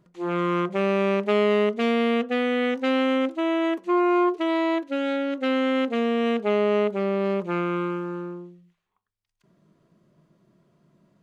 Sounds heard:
wind instrument and woodwind instrument, musical instrument, music